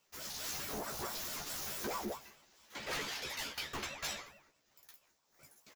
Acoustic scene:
kitchen